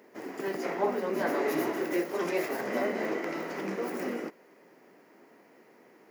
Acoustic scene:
crowded indoor